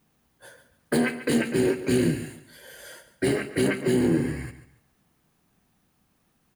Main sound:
throat clearing